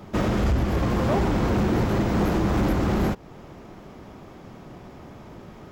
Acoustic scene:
subway